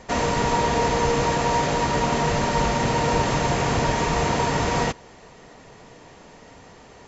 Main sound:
fan